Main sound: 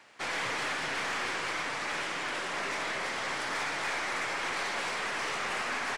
clapping